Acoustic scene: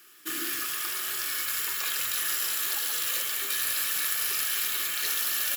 restroom